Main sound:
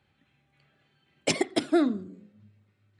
throat clearing